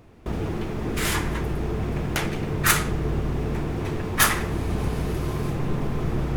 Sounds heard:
fire